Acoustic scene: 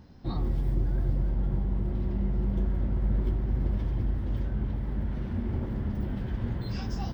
bus